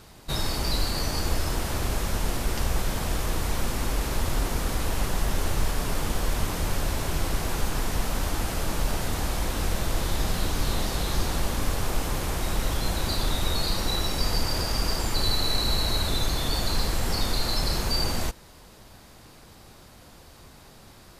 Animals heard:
Ovenbird, Winter Wren